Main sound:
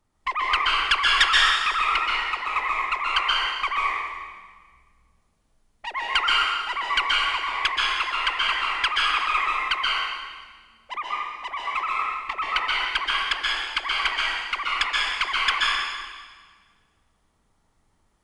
bird chirp